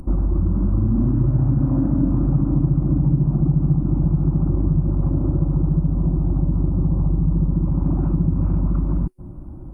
motorboat passes underwater sound
For a motorboat promotional video I was looking for underwater sounds. Than modified a motorboat sound recorded on field with audition and thats the result.
ambience, ambient, balaton, boat, field-recording, lake, modified, motorboat, natural, nature, trial, underwater, water